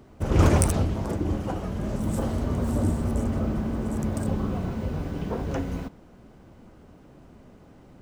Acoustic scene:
bus